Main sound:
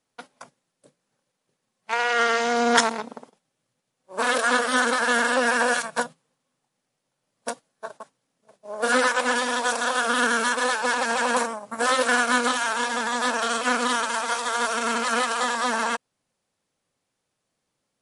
insect buzz